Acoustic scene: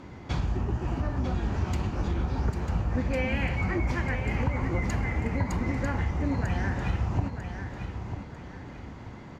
park